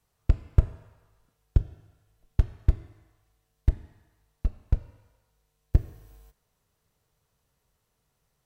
Guitar Kick
Kicking on beat 1, 2+ and 3 with my right hand holding all strings on mute with a touch of reverb.
115bpm
EMG-S, EMG, Strings, Elixir, Acvtive, 115bpm, Electric, EMG-89, Guitar, Scalloped, Washburn, Pickups